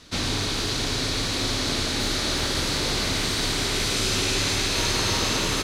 Construction site 3
Field recording taken near a construction site. No post-processing.
city, construction-site, field-recording, industrial, noise, urban, work